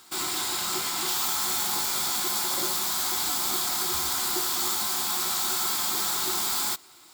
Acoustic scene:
restroom